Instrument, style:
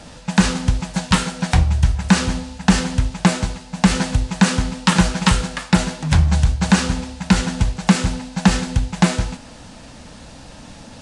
drum kit, neworleans